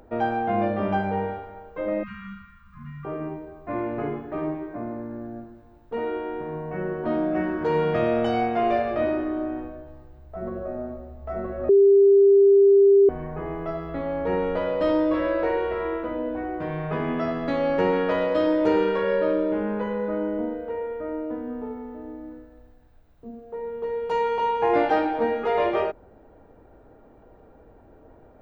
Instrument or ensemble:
solo piano